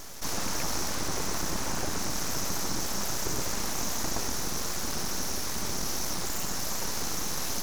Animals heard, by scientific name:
Magicicada tredecassini